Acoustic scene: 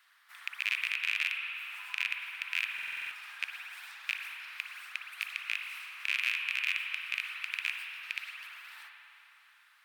residential area